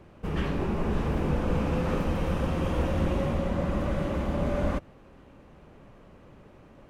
metro goes
sound of metro between stations
CZ, Panska